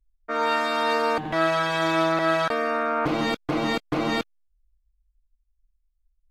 classic sample sliced
classic, slice